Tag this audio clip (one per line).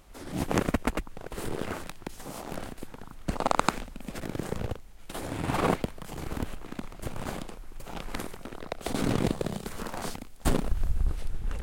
hard
snow